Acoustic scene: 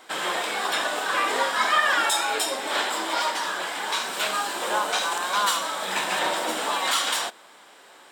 restaurant